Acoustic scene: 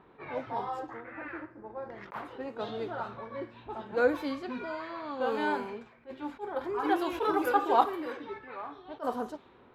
crowded indoor